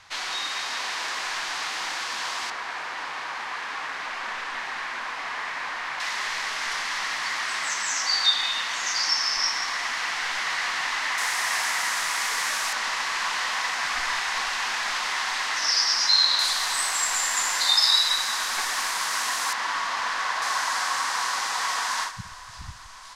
Oiseau nocturne rue du Volga Paris
A night bird singing in my small street rue du Volga, in the east of Paris.
There's a park here and they have energy all night since it's spring !
city, garden, nature, night-bird, paris, park